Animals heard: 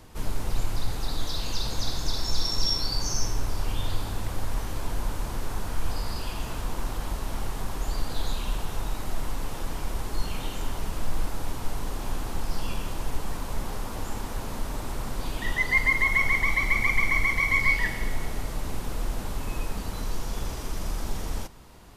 Black-throated Green Warbler, Ovenbird, Pileated Woodpecker, Red-eyed Vireo